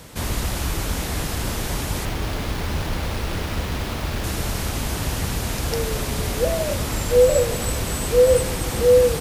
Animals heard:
Golden-crowned Kinglet, Mourning Dove